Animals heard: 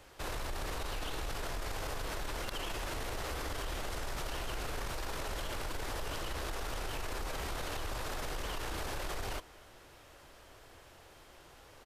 Red-eyed Vireo